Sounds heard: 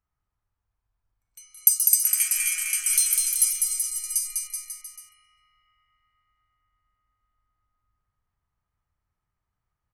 bell